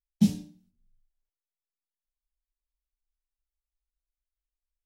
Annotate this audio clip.
fat snare of god 015
This is a realistic snare I've made mixing various sounds. This time it sounds fatter